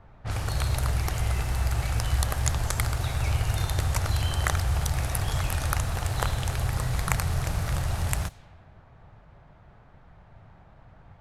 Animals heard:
Gray Catbird